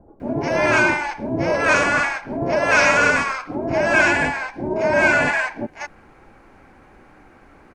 Demon Baby Cry 01 Mixdown 1
This is a sound I made in Audition with the use of pitch bending and some muddling techniques. It was also crafted from: